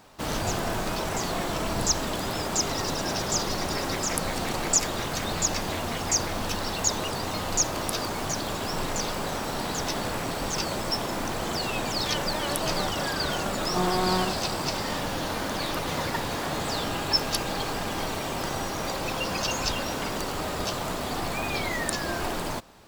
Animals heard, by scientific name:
Gryllotalpa africana